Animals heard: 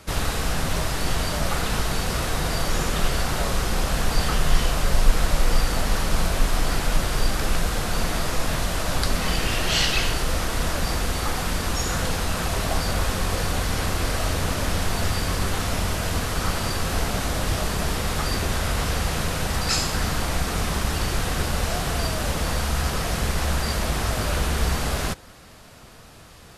Squirrel Cuckoo